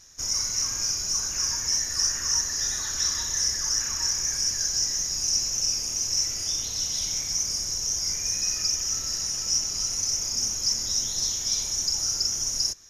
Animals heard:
Buff-throated Woodcreeper, Dusky-capped Flycatcher, Dusky-capped Greenlet, Hauxwell's Thrush, Pygmy Antwren, Thrush-like Wren, Undulated Tinamou